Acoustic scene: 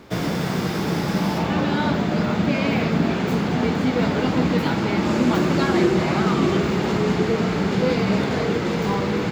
subway station